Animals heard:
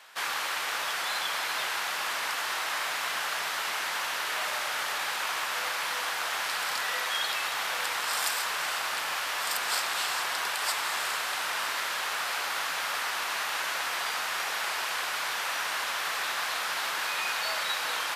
Hermit Thrush